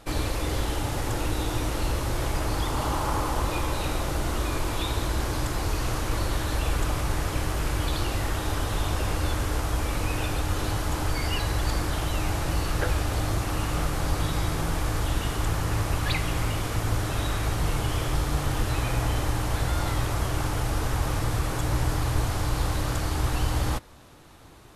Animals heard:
Gray Catbird